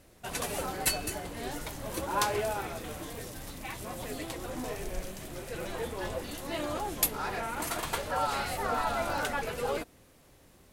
LANCHONETE TRAILLER
som de lanchonete de rua
lanchonete, externo